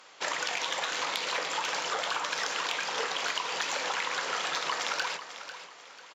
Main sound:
pump